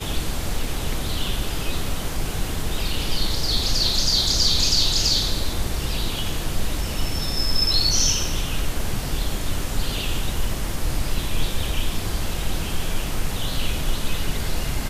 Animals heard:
Black-throated Green Warbler, Ovenbird, Red-eyed Vireo